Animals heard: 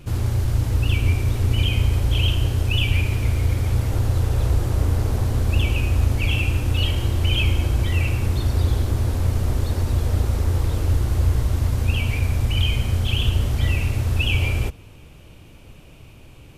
American Robin